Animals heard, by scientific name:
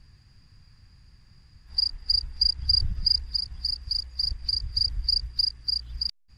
Gryllus campestris